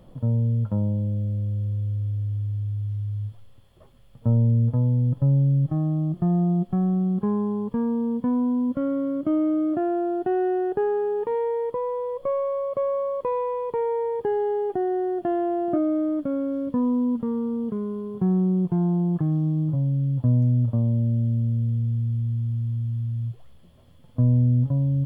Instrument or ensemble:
electric guitar